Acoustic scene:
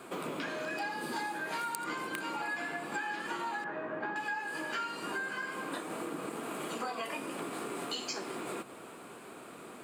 subway